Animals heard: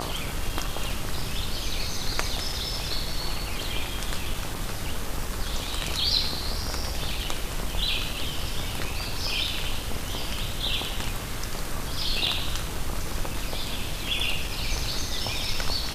Black-throated Blue Warbler, Indigo Bunting, Ovenbird, Red-eyed Vireo, Wood Thrush